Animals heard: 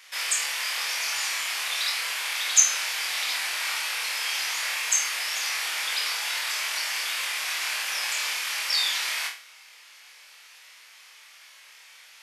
Rufous-capped Warbler